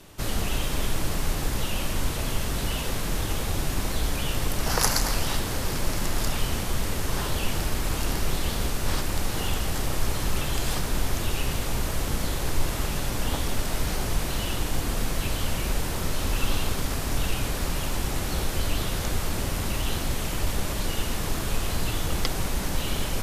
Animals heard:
Red-eyed Vireo